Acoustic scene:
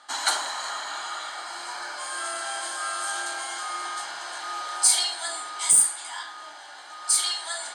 subway